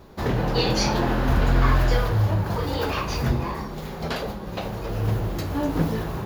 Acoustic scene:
elevator